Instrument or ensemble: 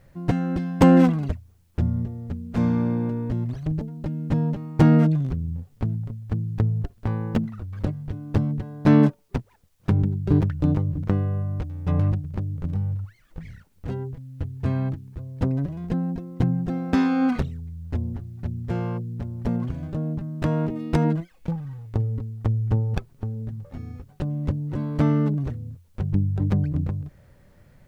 acoustic guitar